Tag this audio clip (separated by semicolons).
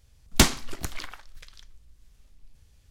bottle; hit; splash; water